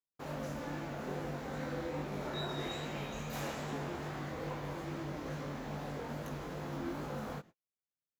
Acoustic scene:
subway station